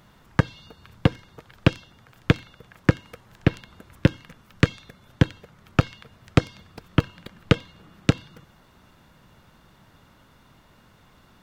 A basketball bouncing on the pavement
Basketball, Outside, Sports